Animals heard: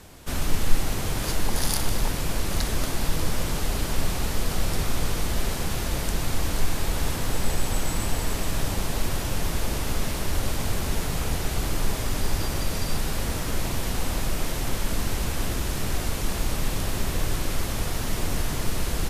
Blackpoll Warbler, Yellow-rumped Warbler